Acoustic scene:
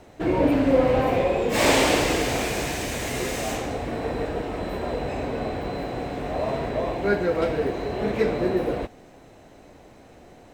subway station